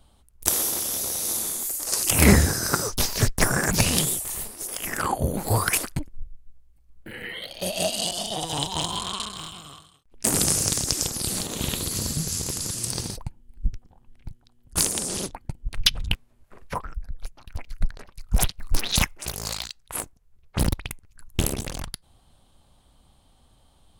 Vocal squish noises
effects, gurgle, human, Mouth, vocal, weird, wet